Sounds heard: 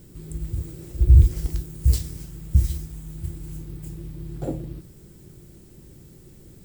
footsteps